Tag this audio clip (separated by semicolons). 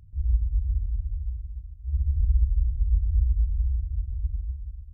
anxious; bass; breathe; creepy; drama; ghost; haunted; horror; phantom; scary; sinister; spooky; stress; tension; terrifying; terror; thrill